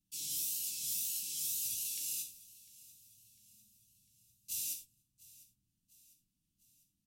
Spray Can
Several variations of aerosol can sprays.
Pan, Graffiti, Aerosol